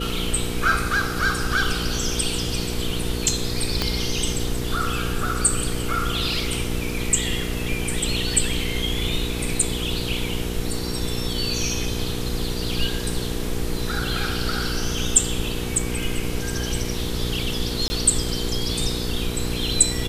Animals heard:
American Crow, Black-capped Chickadee, Black-throated Blue Warbler, Black-throated Green Warbler, Blue Jay, Eastern Wood pewee, Ovenbird, Red-eyed Vireo, Rose-breasted Grosbeak, Unknown Mammal, Wood Thrush